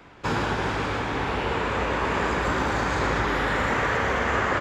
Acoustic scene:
street